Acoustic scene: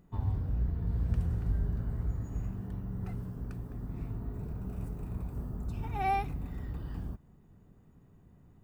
car